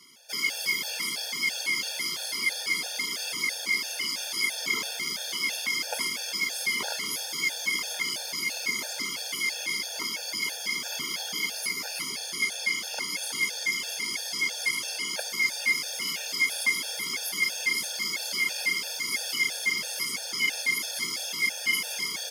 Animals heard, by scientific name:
Mecopoda elongata